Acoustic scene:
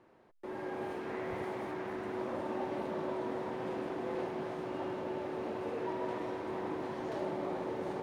subway station